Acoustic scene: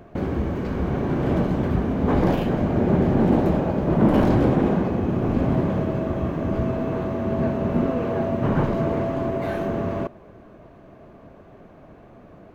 subway